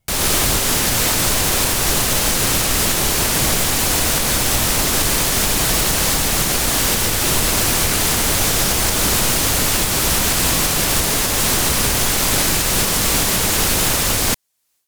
Noise Design
designed from my emx-1 using white noise and multi fx